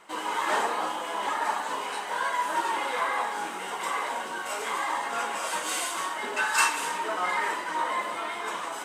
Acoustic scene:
restaurant